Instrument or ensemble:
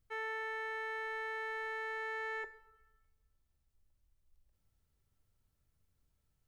accordion